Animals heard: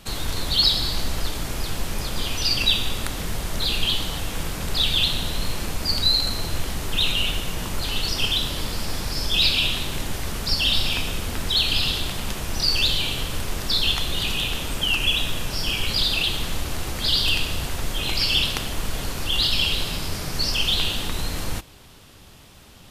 Black-throated Blue Warbler, Eastern Wood pewee, Ovenbird, Red-eyed Vireo